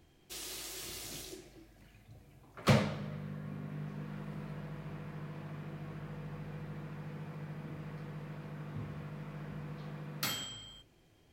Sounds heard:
microwave, running water